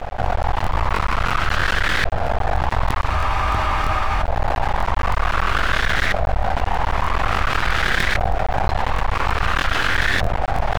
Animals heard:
Red-eyed Vireo